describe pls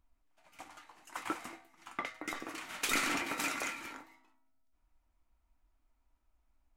Aluminium Cans Tipped
A stereo recording of aluminium beer cans being tipped on a carpeted floor ready to be crushed by feet. Rode NT4 > FEL battery pre-amp > Zoom H2 line in.
aluminium, beer-cans, cans, crash, falling, metallic, stereo, tinnies, tipped, tubes, xy